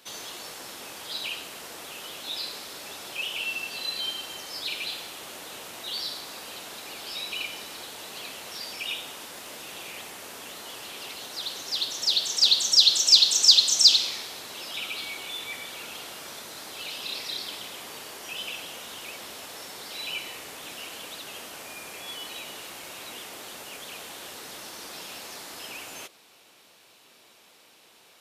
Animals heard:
Hermit Thrush, Mourning Warbler, Ovenbird, Red-eyed Vireo